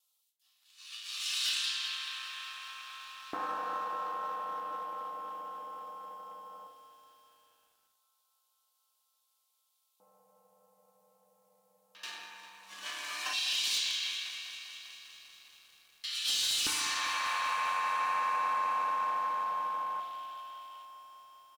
Scrapes and bonks on a big gong.
gong, scrapes, metal, cymbal